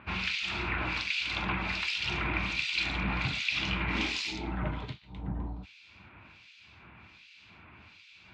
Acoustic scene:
restroom